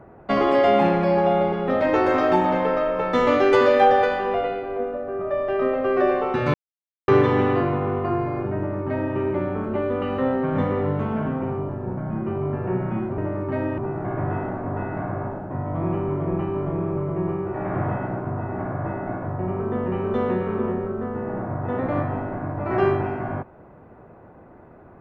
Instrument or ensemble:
solo piano